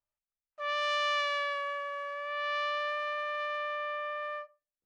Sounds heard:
trumpet, brass instrument, musical instrument, music